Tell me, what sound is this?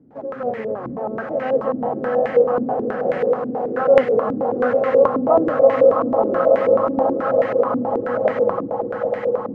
Tibetans reciting prayers at the Jokhang ཇོ་ཁང།
Field recording of Tibetan pilgrims and lay Buddhist practitioners reciting prayers outside the Jokhang temple in Lhasa, Tibet. Dec 2011 with the sound of other pilgrims prostrating, offering mandalas and circumambulating the temple in the background.
ཇོ་ཁང།
chant, temple, prayers, tibetan, buddhist, mandala, tibet, chanting, reciting, dr-1, field, practitioners, prostrations, recording, praying, recitation, lhasa, prostrating, jokhang